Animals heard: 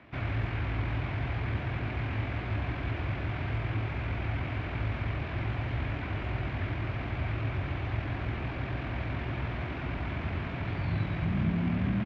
Eastern Wood-Pewee